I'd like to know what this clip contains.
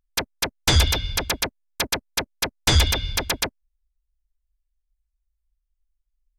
fx loop